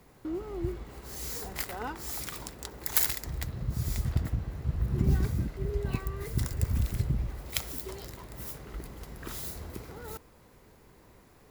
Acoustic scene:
residential area